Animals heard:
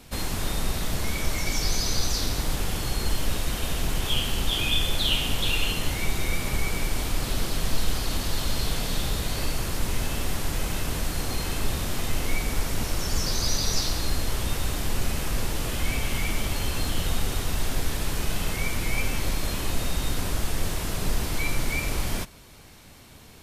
Black-capped Chickadee, Black-throated Blue Warbler, Chestnut-sided Warbler, Ovenbird, Red-breasted Nuthatch, Scarlet Tanager, Tufted Titmouse